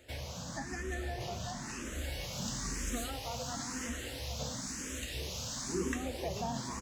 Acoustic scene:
restaurant